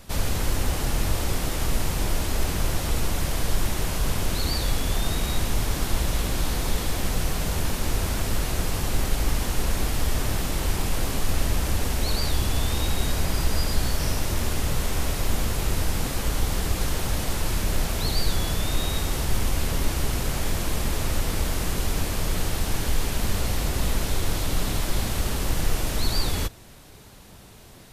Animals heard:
Black-throated Green Warbler, Eastern Wood pewee